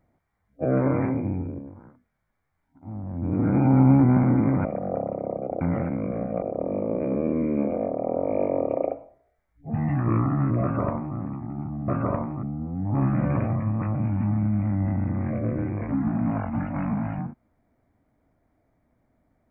I Need to Eat Something...
Ooooooooooooooooooooooooooooooooooooooooooouuuuuuuuuuuuuuuuuuuuuuuuuuuuuuuggggggggggggggggggggghhhhhhh!!!!!!!!!!!!!!!!! Uggggggggggh! 260 whole hours without food, my grumbling stomach is very hungry and angry. Seriously, I need to eat something, but I decided to wait a while longer to eat.
grumbles, borborygmus, hungry, moan, starving, moaning, females, rumbles, borborygmi, starvation, belly, growling, recording, rumbling, grumbling, sound, roars, sounds, roaring, grumble, growls, soundeffect, growl, humans, tummy, moans, stomach, roar, rumble